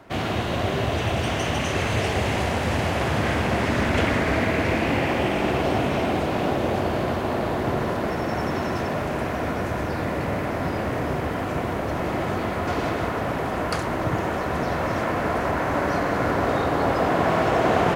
streetlife butane salesman 1
Street salesman of butane gas cylinders (Barcelona).
Recorded with MD MZ-R30 & ECM-929LT microphone.